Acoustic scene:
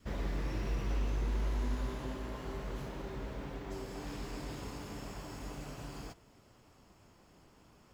street